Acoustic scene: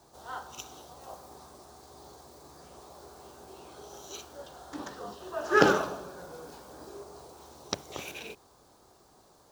residential area